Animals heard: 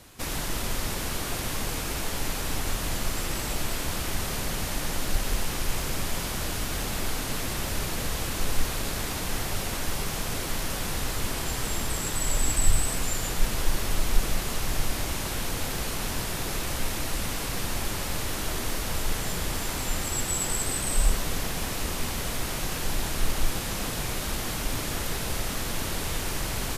Golden-crowned Kinglet